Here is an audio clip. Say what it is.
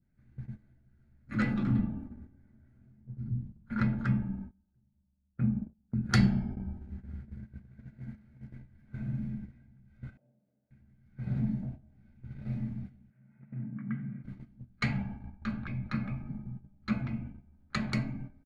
Turning a vise in a workshop.
de, r26, R, metal, vise, ntg3, Roland, industrial